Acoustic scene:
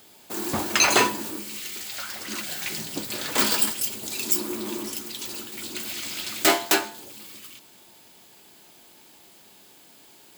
kitchen